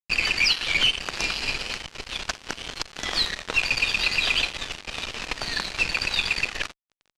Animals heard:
Apapane